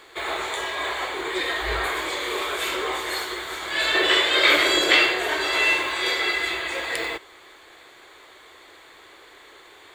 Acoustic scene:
crowded indoor